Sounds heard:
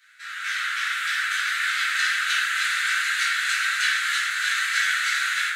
boat and water vehicle, vehicle